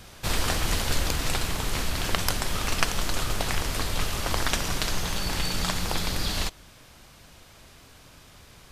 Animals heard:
Black-throated Green Warbler, Ovenbird